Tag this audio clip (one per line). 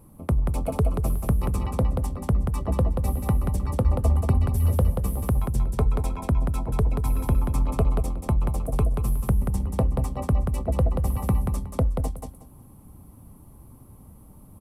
beat
dance
loop
deep
drop
happy
house
electro